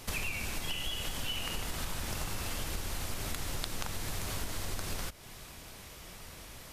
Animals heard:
American Robin